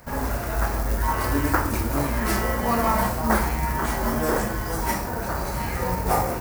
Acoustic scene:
cafe